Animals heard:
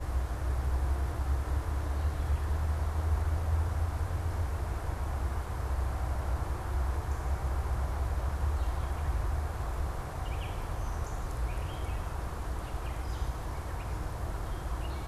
Gray Catbird